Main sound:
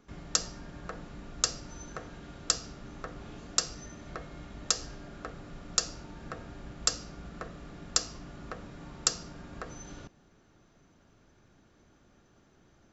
valve